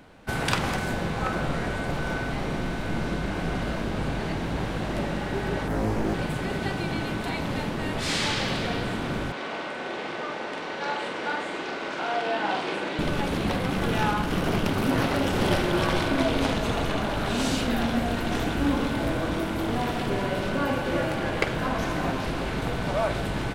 Arriving at Helsinki railway station, relieved chatter and trolleys.
Train arriving to Helsinki. People get out of the wagon and head to the station. Recorded with Tascam DR-40.